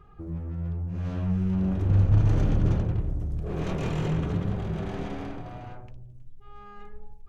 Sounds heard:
squeak